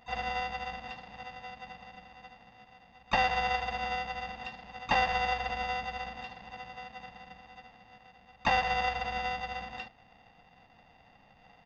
Ambient Groove 001
Produced for ambient music and world beats. Perfect for a foundation beat.
loops, ambient